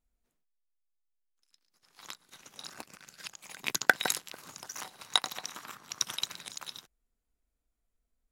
Playing with Stones
Playing with a pile of stones
Rode NTG2
2018